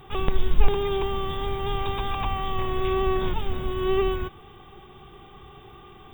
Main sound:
mosquito